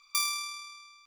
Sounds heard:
guitar, plucked string instrument, musical instrument, music